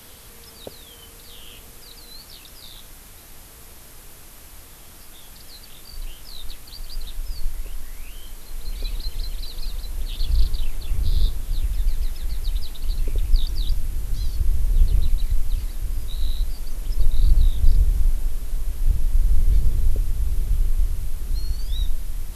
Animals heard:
Eurasian Skylark, Hawaii Amakihi